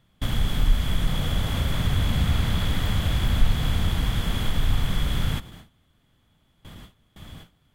2006 04 16 frogs colliure france
Sitting down in a river bed at sundown, I record the symphony of frogs around me. You can hear two species of frogs (one much lower in frequency than the other). A door slams, and they all shut up for a bit, then they start again, all at once. Recorded with the m-audio microtrack and soundman binaural microphones.
I managed to take a picture of one of the frogs the next day: